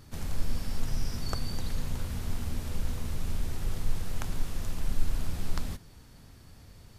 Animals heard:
Black-throated Green Warbler